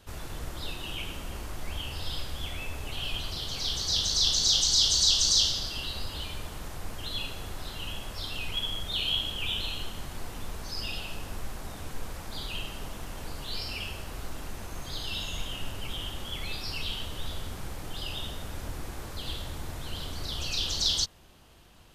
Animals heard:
Black-throated Green Warbler, Ovenbird, Red-eyed Vireo, Scarlet Tanager